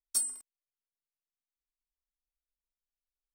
Bottle Cap Glitch #3
a glitch in the system is an opening. a malfunction creates a perceptual crack where the once inviolable and divine ordering of life is rendered for what it is: an edifice, produced and maintained through violence and cruelty, a thin veneer that papers over its gaping emptiness. To take the glitch as invitation to invent anew; this is the promise of field recording capital's detritus.
Recorded with a Tascam Dr100.
drum-kits, field-recording, percussion, sample-pack